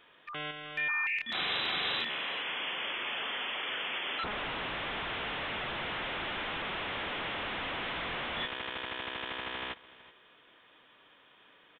A recording of a computer connecting to the internet with AOL using a dial up modem.
modem, aol, dial-up